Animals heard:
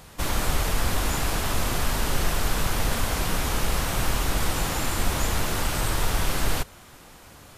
Golden-crowned Kinglet